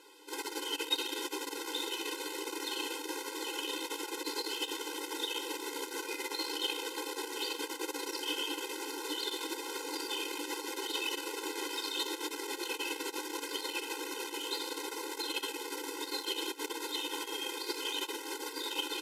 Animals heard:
Red-eyed Vireo, Wood Thrush